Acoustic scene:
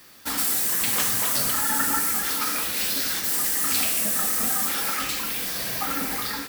restroom